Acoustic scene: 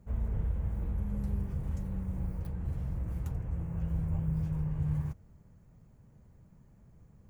bus